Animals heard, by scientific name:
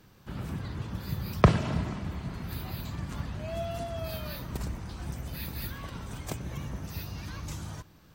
Pterophylla camellifolia